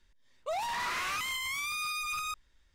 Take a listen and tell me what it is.
This is part of series of recorded material for LaFormela Fashion Show Intro, recorded by Zoom h6 a rode ntg3.